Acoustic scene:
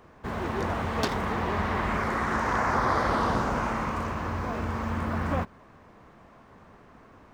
street